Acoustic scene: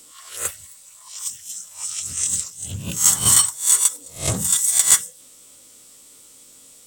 kitchen